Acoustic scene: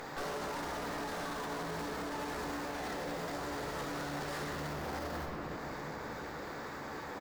residential area